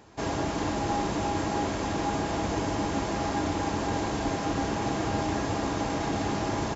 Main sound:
fan